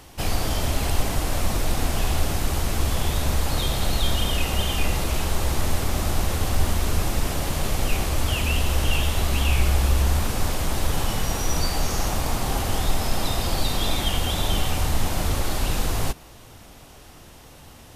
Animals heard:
Black-throated Green Warbler, Scarlet Tanager, Veery